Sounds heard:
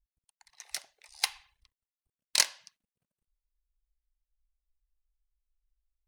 camera, mechanisms